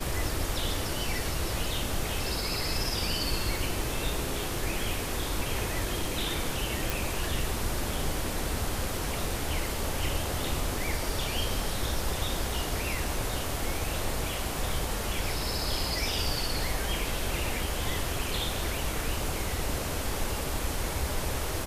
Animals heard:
American Robin, Orange-crowned Warbler